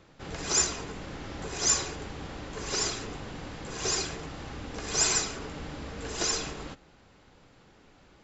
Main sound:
slide rail